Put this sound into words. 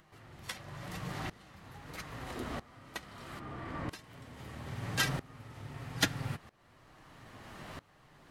Labour work in Road Mumbai
Sounds recorded from roads of Mumbai.